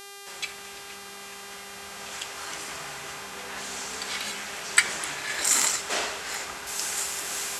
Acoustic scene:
restaurant